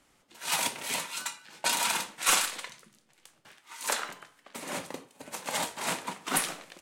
Working with shovel
working-with-shovel, shovel, recording, working, field